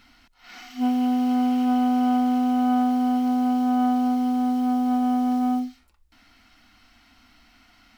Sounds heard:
wind instrument and woodwind instrument, musical instrument, music